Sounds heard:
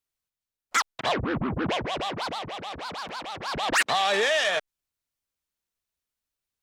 scratching (performance technique), musical instrument, music